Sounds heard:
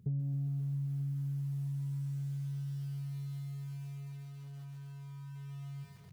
bass guitar, guitar, plucked string instrument, musical instrument, music